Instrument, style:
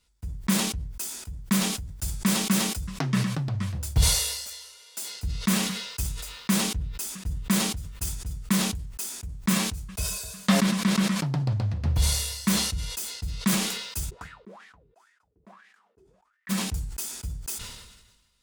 drum kit, rock